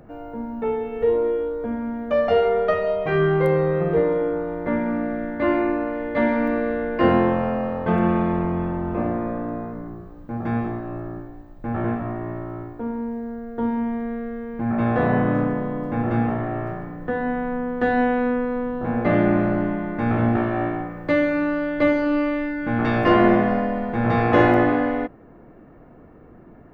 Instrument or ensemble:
solo piano